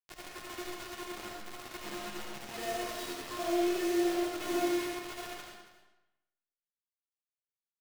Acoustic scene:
crowded indoor